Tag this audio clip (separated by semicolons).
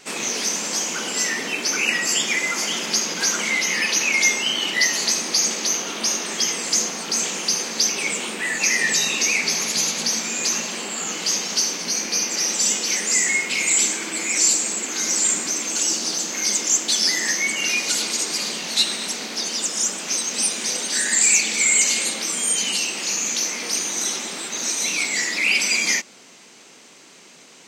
ambiance; birds; city; field-recording; singing; summer